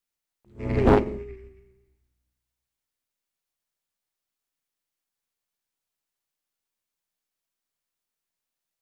Spooky Sting
A soft sting made in Logic Pro X.
I'd love to see it!
musical, spooky, reveal, soft, moment, dissonant, hit, haunted, realization, theremin, dark, creepy, movie, stab, dramatic, sting, cinematic, instrument, film, short, quiet, inquisitive, eerie, chord, suspense, synth, stinger, drama, horror, tuba